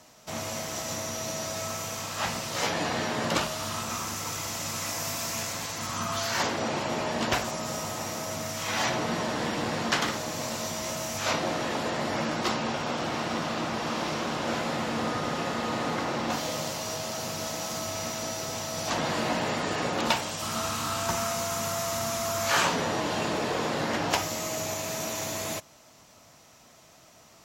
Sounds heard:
vacuum cleaner